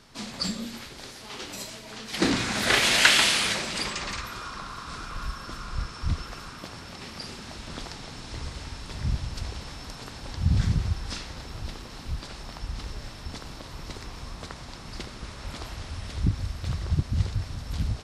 Walking out of the hospital emergency room recorded with DS-40.